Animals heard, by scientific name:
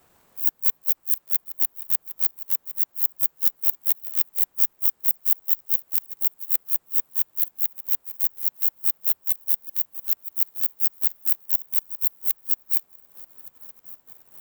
Zeuneriana abbreviata